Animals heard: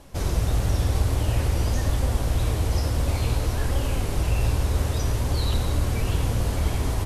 Gray Catbird